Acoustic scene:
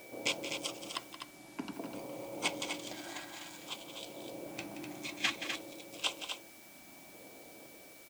kitchen